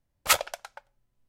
aluminum can sliced with a knife
aluminum, can